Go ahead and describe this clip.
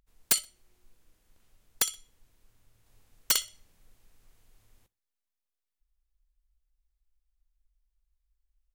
METLImpt Sai Weapon Foley Light, Strike
I recorded my Sai to get a variety of metal impacts, tones, rings, clangs and scrapes.